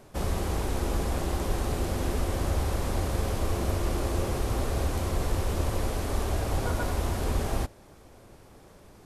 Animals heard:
Canada Goose